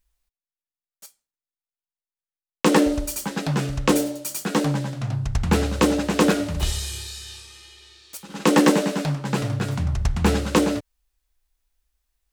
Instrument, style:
drum kit, hiphop